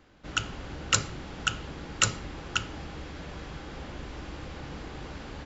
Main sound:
valve